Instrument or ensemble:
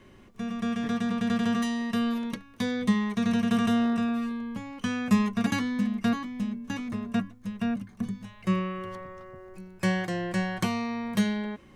acoustic guitar